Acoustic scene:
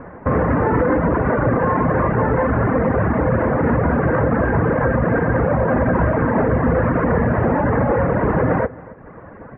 subway station